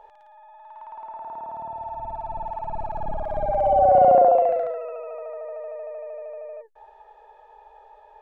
A cartoony futuristic "hover car"